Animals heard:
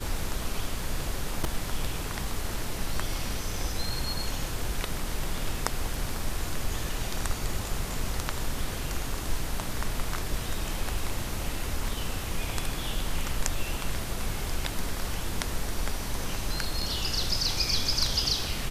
Black-throated Green Warbler, Ovenbird, Scarlet Tanager